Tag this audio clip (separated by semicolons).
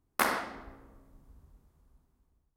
ambiance; convolution; Impulse; IR; Response; Reverb; Tunnel